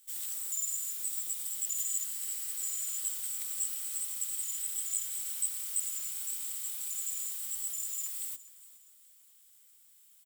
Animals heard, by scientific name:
Helicocercus triguttatus